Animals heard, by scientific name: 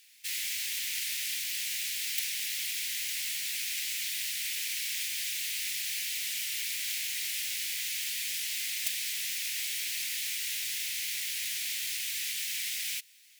Leptophyes albovittata